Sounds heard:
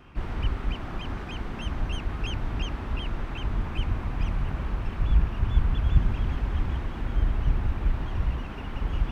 bird vocalization and bird call and bird song, bird, wild animals, animal